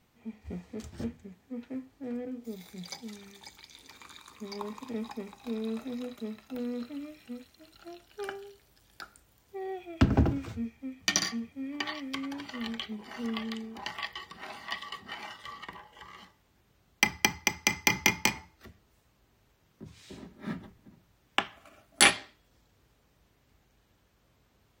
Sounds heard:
cutlery dishes, running water